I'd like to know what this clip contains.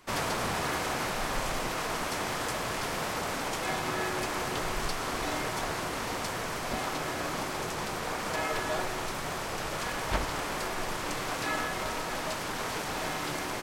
rain and bells